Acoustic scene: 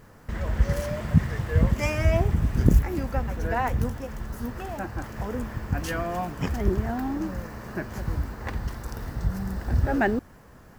residential area